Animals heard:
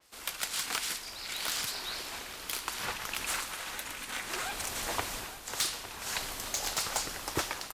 Common Yellowthroat